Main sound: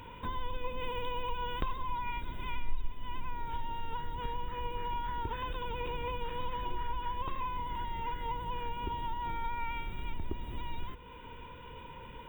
mosquito